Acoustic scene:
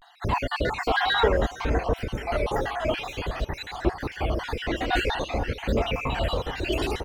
subway station